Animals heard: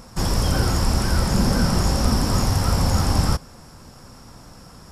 American Crow